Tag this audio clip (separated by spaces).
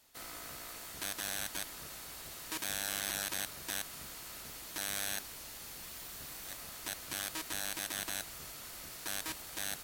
EMF recording sound